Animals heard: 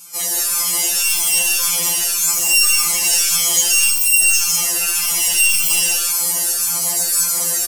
Yellow-headed Caracara